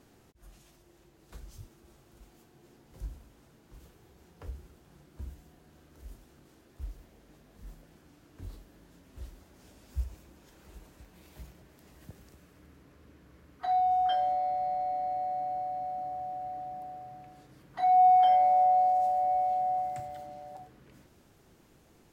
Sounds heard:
bell ringing, footsteps